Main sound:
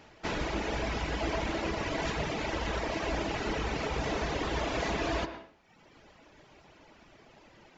fan